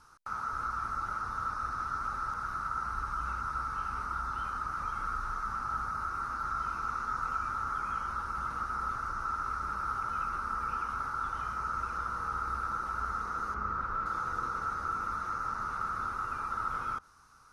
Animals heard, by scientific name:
Magicicada septendecim